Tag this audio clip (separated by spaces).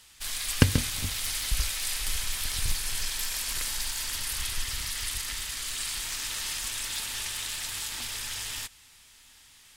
lids frying gurgling cooking process